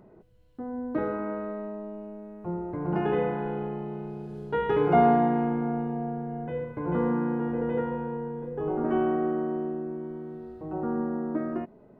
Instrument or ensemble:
solo piano